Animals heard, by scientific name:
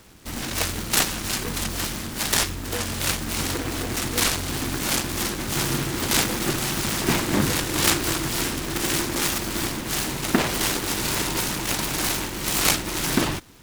Bradyporus dasypus